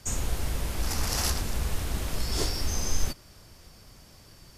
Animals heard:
Black-throated Green Warbler